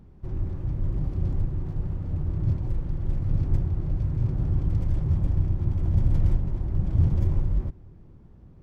auto int real rattly driving bumpy road medium speed 40kmph rear
40kmph, bumpy, driving